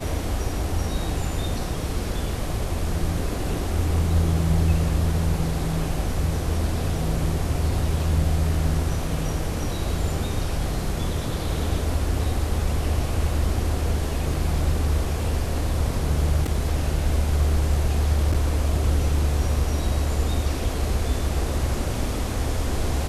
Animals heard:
Song Sparrow